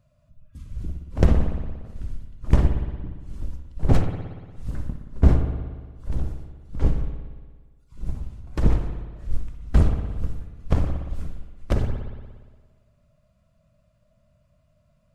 Huge wing flaps for bird, dragon, dinosaur.
The sound of huge flapping wings. Bed sheets recorded with Oktava mk012 + Zoom F3.
dinosaur, dragon, flap, flapping, flight, fly, flying, monster, wing, wings